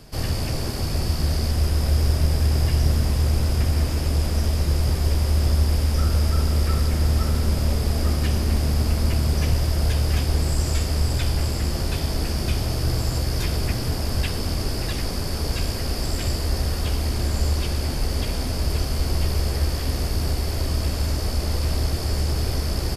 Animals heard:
American Crow, Common Grackle